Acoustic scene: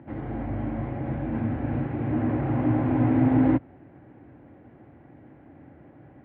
street